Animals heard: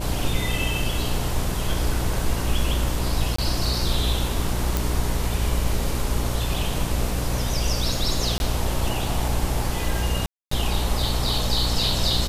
Chestnut-sided Warbler, Mourning Warbler, Ovenbird, Red-eyed Vireo, Wood Thrush